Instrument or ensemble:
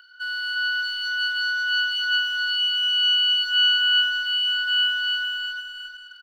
oboe